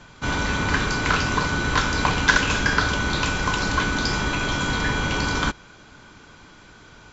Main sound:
pump